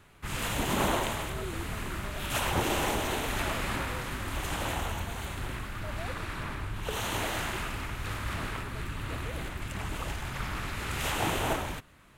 abudhabi beach
I am sitting a the citybeach of Abu Dhabi. waves and people...
shore, field-recording, water, ocean, waves, coast, beach, binaural, wave, sea, seaside